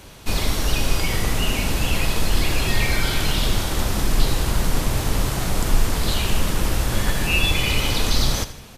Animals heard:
Black-throated Green Warbler, Ovenbird, Red-eyed Vireo, Rose-breasted Grosbeak, Scarlet Tanager, Wood Thrush